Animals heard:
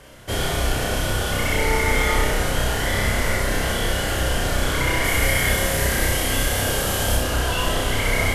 Canada Goose